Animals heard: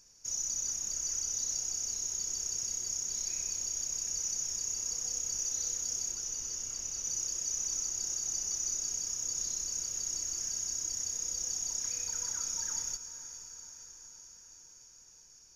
Black-faced Antthrush, Gray-fronted Dove, Thrush-like Wren, unidentified bird